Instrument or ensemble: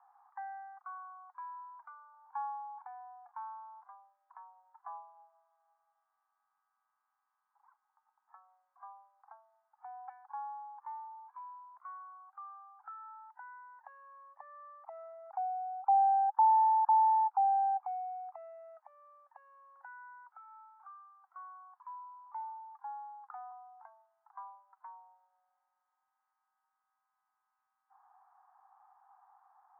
electric guitar